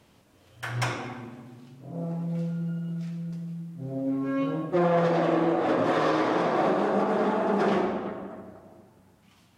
Heavy metal door in a bunker with super squeaky hinges. Produces a low metallic groan sound